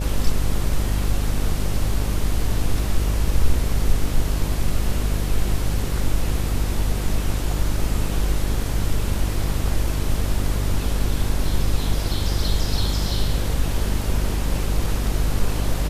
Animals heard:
Ovenbird